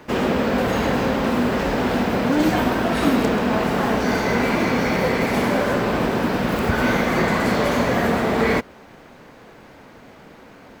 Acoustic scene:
subway station